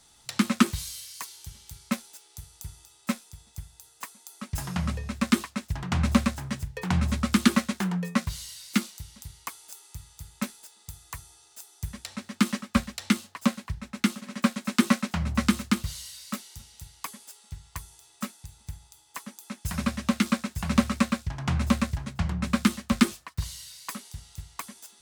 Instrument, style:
drum kit, latin